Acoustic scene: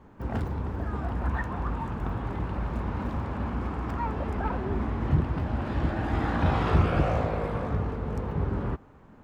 street